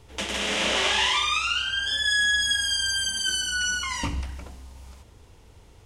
squeaky (toilet) door. Olympus LS10 internals. Recorded in Centro Andaluz de Arte Contemporaneo, Seville (Spain)
field-recording, mystery, rusty